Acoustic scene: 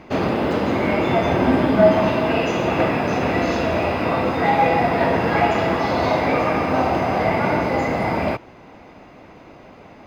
subway station